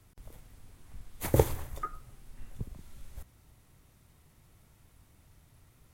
Guinea pig is running inside his cage